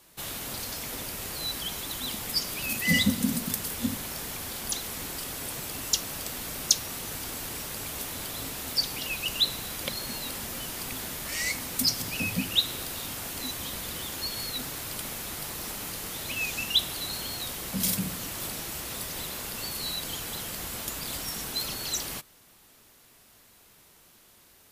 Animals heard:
Red-backed Scrub-Robin